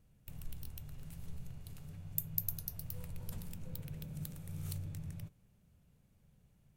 bat house
A bat trapped in my home for a while
bat, home, night